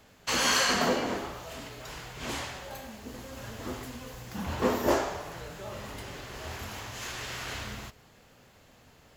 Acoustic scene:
restaurant